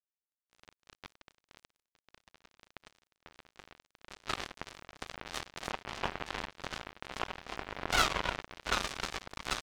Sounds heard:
gull and seagull, crow, bird, wild animals, animal